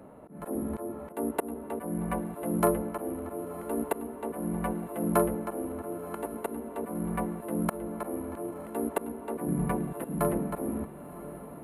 An Unbreakable Glass Car!
House, Jazzy